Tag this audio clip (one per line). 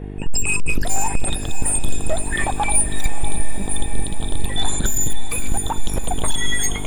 hifrequency
sweeps
skewell